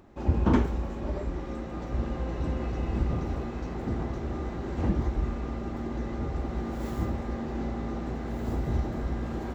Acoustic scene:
subway